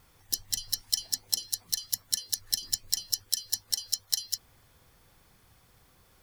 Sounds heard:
clock, mechanisms